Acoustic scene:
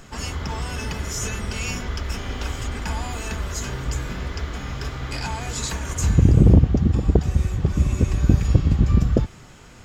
car